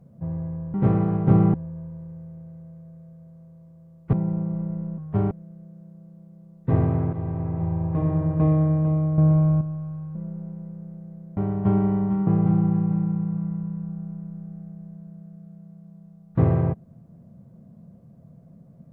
piano - 100bpm - C
An electric piano loop with echo in C. Four bars, but clipped at the end, so you may need to edit. Created in Reason 2.5.
100bpm, echo, electric, electric-piano, piano